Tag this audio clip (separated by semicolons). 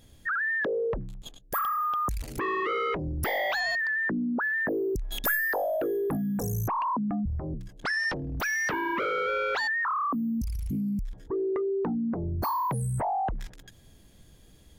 FM; Synthetic; Synth; doepfer; Noise; Bell; Synthetizer; west-coast-synthesis; Burst; noodle; modular